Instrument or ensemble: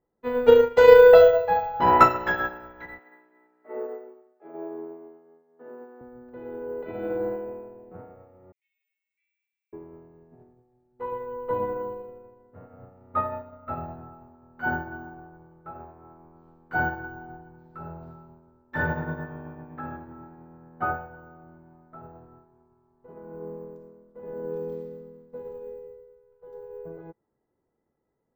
solo piano